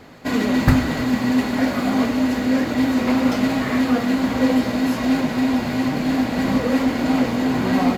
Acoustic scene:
cafe